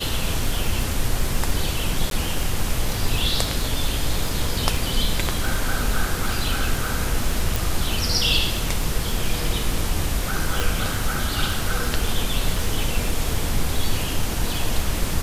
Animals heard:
American Crow, Ovenbird, Red-eyed Vireo